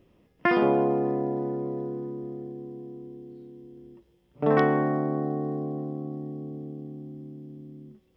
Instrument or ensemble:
electric guitar